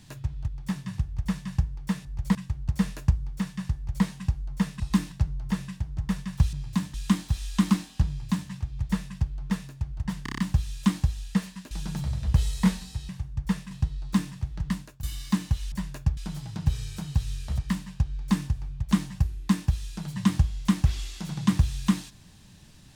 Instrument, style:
drum kit, rock